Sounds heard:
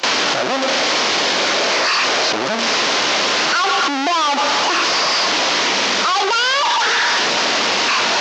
speech, human voice